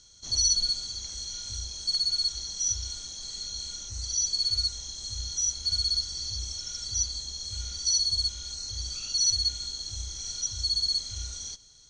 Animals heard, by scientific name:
Scinax alter